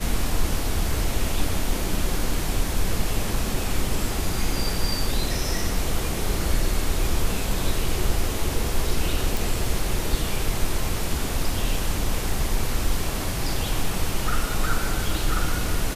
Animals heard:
American Crow, Black-throated Green Warbler, Red-eyed Vireo